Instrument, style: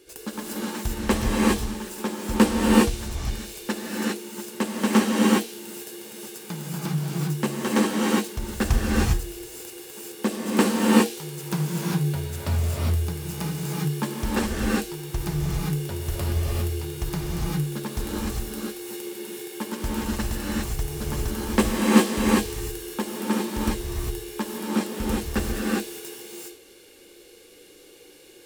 drum kit, jazz